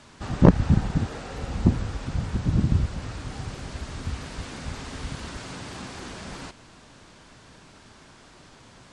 made with my Sony Audio Recorder at work one day. I was outside and decided to record the ambience of the neighborhood that surrounds my work.